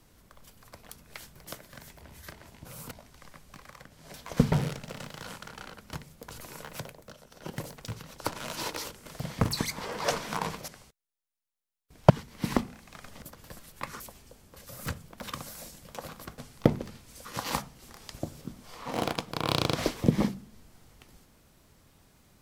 ceramic 18d trekkingboots onoff
Putting trekking boots on/off on ceramic tiles. Recorded with a ZOOM H2 in a bathroom of a house, normalized with Audacity.
steps, footsteps, footstep